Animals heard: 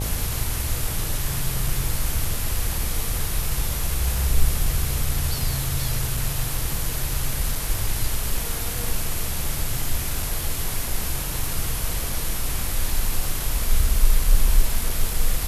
Hawaii Amakihi